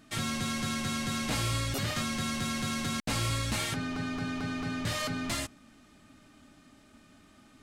laftspunk-135bpm
I sampled a wood saw in my shed with a tuberstax platinum mic and a 90s Sony DAT. I then took the saw sample into my audio den and layered it with some samples of a Rolls Royce Phantom skidding outside Tesco. I pitched it all up, chopped it into 26 pieces and created a masterpiece!
filtered, funky, house